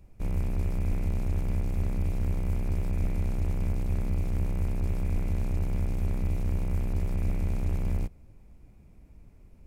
Static Idle Loop Finished
Synthetic Sound Design, created for an Indie Game
Credits: Sabian Hibbs : Sound Designer
Light Saber Sounds